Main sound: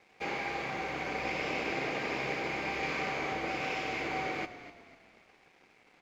fan